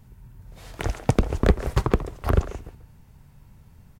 walking footsteps tennis shoes tile floor 5
A man walking on tile floor in tennis shoes. Made with my hands inside shoes in my basement.
floor, footsteps, male, walking